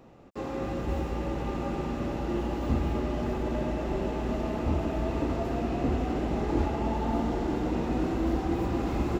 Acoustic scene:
subway